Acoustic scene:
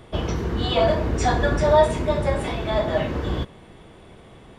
subway